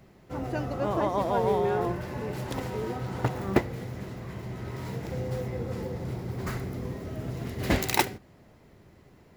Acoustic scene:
crowded indoor